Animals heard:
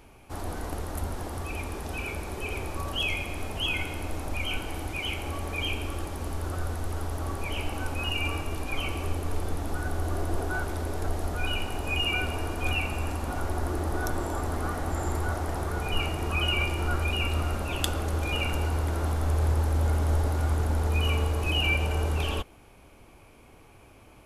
American Robin, Brown Creeper, Canada Goose